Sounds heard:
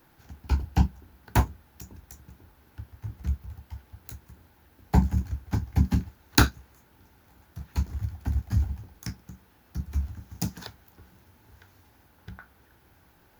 keyboard typing